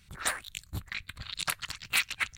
So slimy!
A very slimy and gross sound